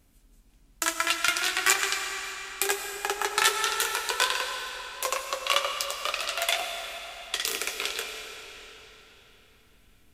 One of those bendy straw tube things
bendable, bendy, hollow, noise-maker, pop, popping, snaps, toy, tube